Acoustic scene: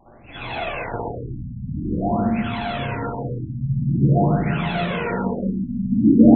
subway